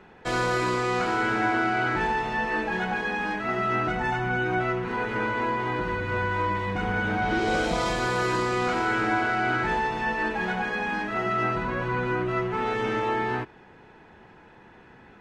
Orchestral adventure theme featuring full orchestra instrumentation.
Hifi, suitable for professional projects.
action, adventure, adventurous, cello, cinematic, danger, dramatic, drums, epic, film, flute, happy, horns, intro, joy, melodic, melody, movie, music, orchestra, orchestral, quality, song, soundtrack, strings, suspense, theme, viola, violin